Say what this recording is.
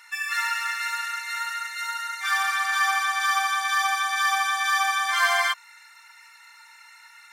LEARNING - TWO BACKS MIX - HIGH STRING
This is a part of the song who i consider is the most important in this mix version. There have 5 parts of the strings and pad, and the conformation if you listen attentionally.
learning, strings, mix, two, pads, backs, pad